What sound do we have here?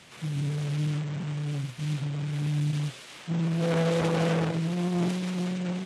First Sounds has pioneered the recovery of sounds recorded on phonautograms - many of which were made before Edison invented the phonograph in 1877. This sample is among the world's earliest sound recordings and dated 1860. The sound files of Édouard-Léon Scott de Martinville's phonautograms released in 2008 by the First Sounds collaborative were created using Lawrence Berkeley National Laboratory's virtual stylus technology. Unfortunately, as these phonautograms were not made to be played back, they do not adhere to the most fundamental technical requirements of sound recording; their tracings are "malformed." Because modern audio processing software cannot handle such malformations, these precious phonautograms have remained mute. In the quest to better understand the work of pioneer phonautogram makers, Dr. Patrick Feaster of Indiana University, Bloomington, has devised an alternate approach to playback.